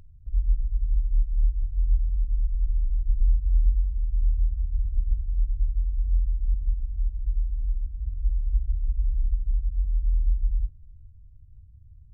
Deep Dark Bass
I have created this bass out of my voice, it is pretty rough for ears if you have got a good headphones or repro. I had to widen it and make it sound more dynamically. Enjoy!
ambient, anxious, bass, cinema, dark, drama, dramatic, field-recording, filter, plot, psycho, sinister, spooky, terrifying, terror, thrill